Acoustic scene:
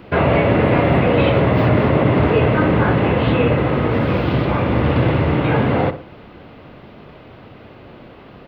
subway